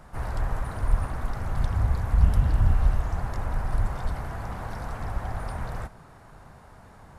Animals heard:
Tufted Titmouse